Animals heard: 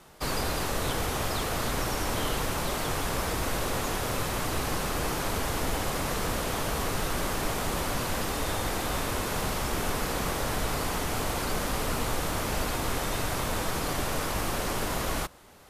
MacGillivray's Warbler, Mountain Chickadee